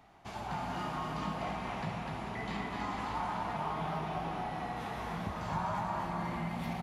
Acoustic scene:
cafe